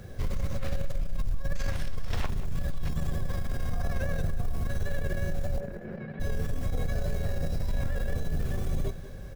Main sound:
mosquito